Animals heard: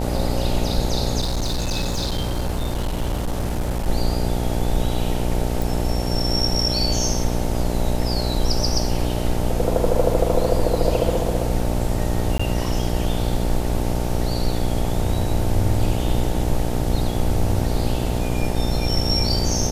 Black-throated Blue Warbler, Black-throated Green Warbler, Eastern Wood pewee, Hermit Thrush, Ovenbird, Pileated Woodpecker, Red-eyed Vireo